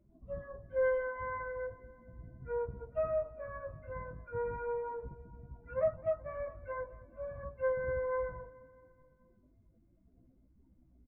Played on indian bamboo flute (transverse)
jingle, bamboo-flute, flute, birthday, bday